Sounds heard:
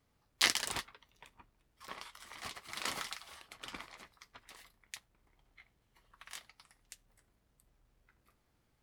crumpling and crinkling